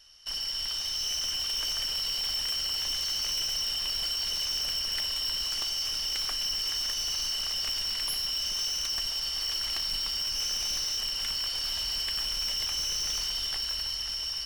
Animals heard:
White-eared Ground-Sparrow